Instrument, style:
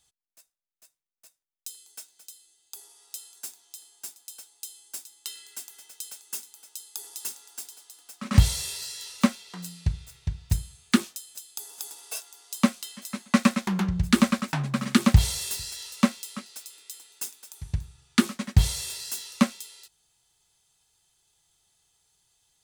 drum kit, pop